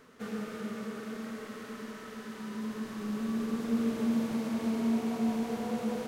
Space Drone 09
This sample is part of the "Space Drone 1" sample pack. 5 minutes of pure ambient space drone. Another drone with slow frequency changes on random tones, but less bright than the previous one.
drone, ambient, reaktor, soundscape, space